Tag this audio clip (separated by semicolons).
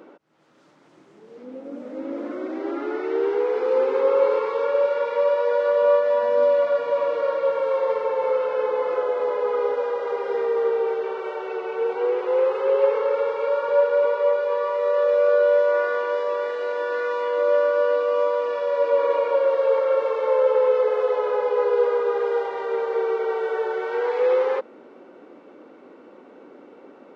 Air; raid; siren